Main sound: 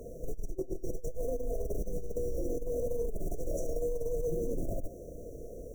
mosquito